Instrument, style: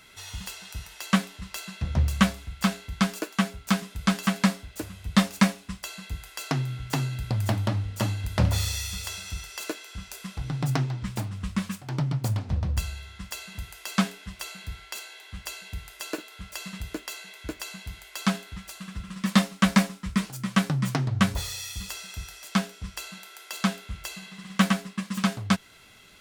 drum kit, latin